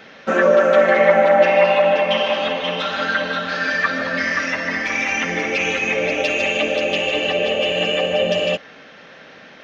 Fmaj-85-rythmpad1
Pad, created for my album "Life in the Troposphere".
pad, ambient